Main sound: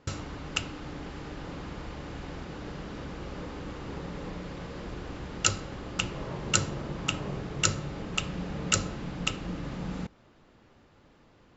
valve